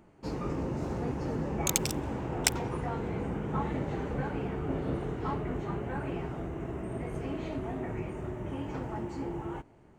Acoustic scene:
subway